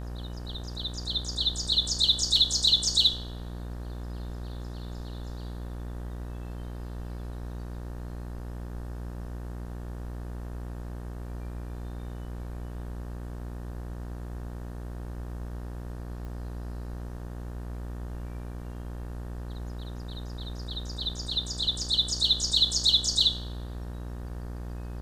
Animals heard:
Black-throated Blue Warbler, Hermit Thrush, Ovenbird, Winter Wren